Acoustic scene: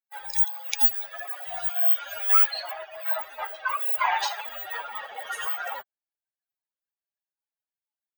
bus